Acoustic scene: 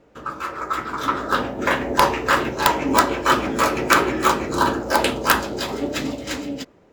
restroom